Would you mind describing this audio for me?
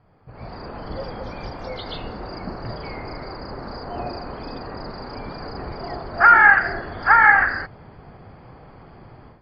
Pinzon Vulgar :: Common chaffinch
En primer plano canta un pinzón vulgar, hay un fondo de grillos, se oye el graznido de una corneja.
Grabado el 01/06/14
In the foreground singing a common chaffinch, there is a background of crickets, the caw of a carrion crow is heard.
Recorded on 01/06/14
birds, chaffinch, crickets, crow, grillos, La-Adrada, naturaleza, nature, pajaros, pinzon-vulgar, Spain